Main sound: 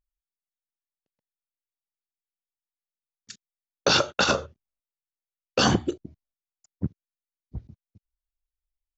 cough